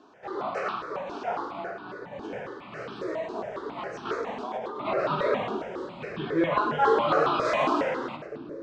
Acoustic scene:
cafe